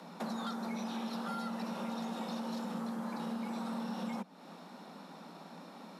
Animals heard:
Canada Goose, Red-winged Blackbird